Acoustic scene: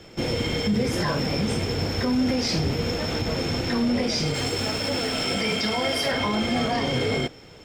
subway